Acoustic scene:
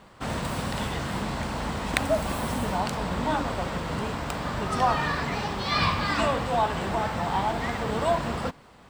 residential area